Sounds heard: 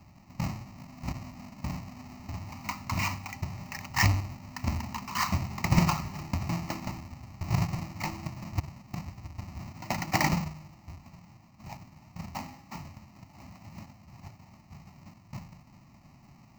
door open close, footsteps